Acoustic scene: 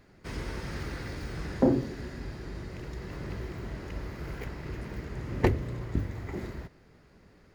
street